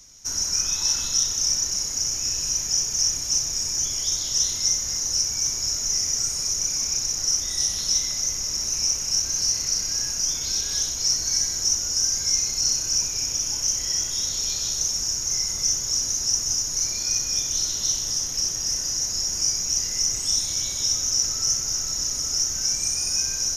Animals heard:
Dusky-capped Flycatcher, Dusky-capped Greenlet, Fasciated Antshrike, Hauxwell's Thrush, Thrush-like Wren, Undulated Tinamou